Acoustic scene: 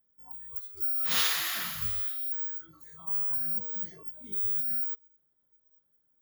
bus